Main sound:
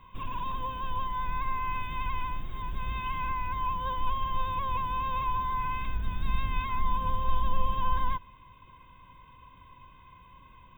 mosquito